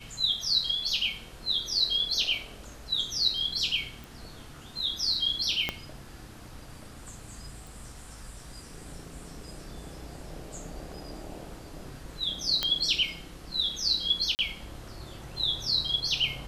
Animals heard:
Rufous-breasted Wren